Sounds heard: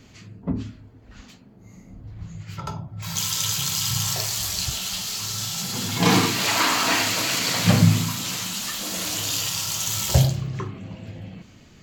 running water, toilet flushing